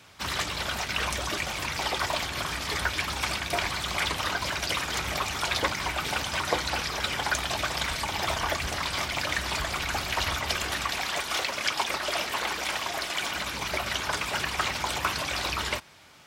Water in drain pipe with thunder Mono
A mono recording of rain water running in drain pipe with thunder in background.
Recorded using Zoom H5 and R0de NTG-3 Mic
pipe, thunder, drain, water, mono, storm